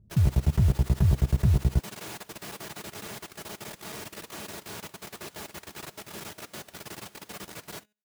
TR LOOP - 0513
goa goa-trance goatrance loop psy psy-trance psytrance trance
psy, psy-trance, loop, psytrance, goa, trance, goa-trance, goatrance